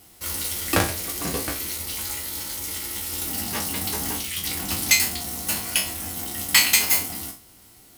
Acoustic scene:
kitchen